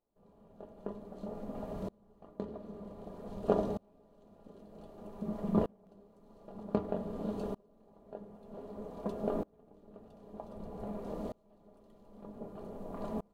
from my bathroom I recorded with a ZOOM H2N fireworks through te ventilation shaft. A special filter is the result. No editing or fx...
explosion, fire-works, fireworks, inside, shaft, ventilation